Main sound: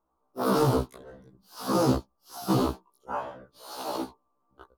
sniff